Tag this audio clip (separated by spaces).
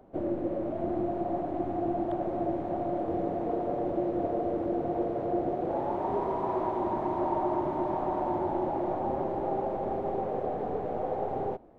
synth wind